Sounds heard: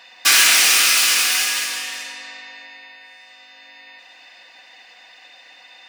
hi-hat, cymbal, percussion, musical instrument, music